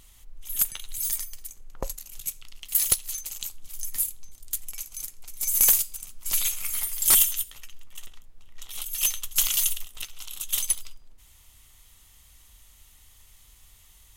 Car and house keys jingling.